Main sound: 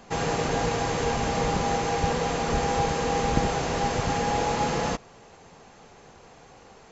fan